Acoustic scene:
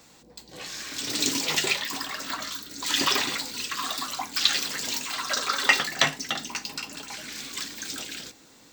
kitchen